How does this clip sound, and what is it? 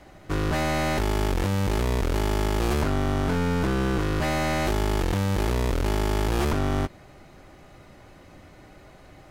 Electro Bass
Something I created quickly in Linux Multi Media Studio, it is my first ever upload (I'm trying to do my part).
I hope it can be used as part of something creative and cool!
In all honesty it is quite an annoying riff...sorry.